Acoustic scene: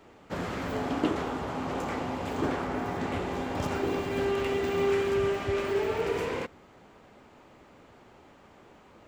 subway station